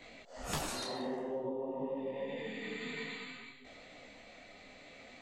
Totem Strike
An attack impact sound made for a game mod. Mixed in Audacity using following sources: